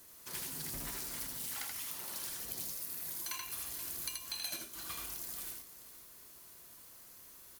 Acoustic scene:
kitchen